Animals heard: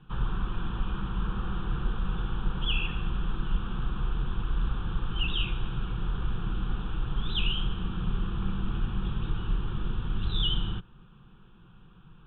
Yellow-throated Vireo